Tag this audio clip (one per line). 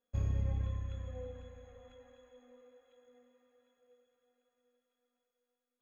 creepy
digital
drama
dramatic
electronic
haunted
hit
horror
metal
scary
sci-fi
shock
sinister
spooky
sting
surprise
suspense
synth
terror
thrill